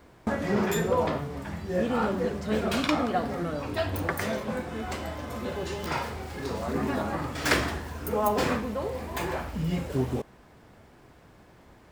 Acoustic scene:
restaurant